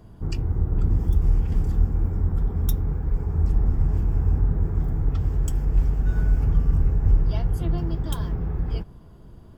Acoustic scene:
car